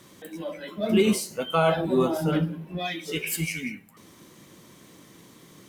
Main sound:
sniff